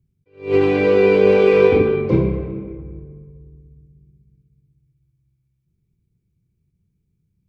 Used at the end of a trailer to put emphasis on the last line.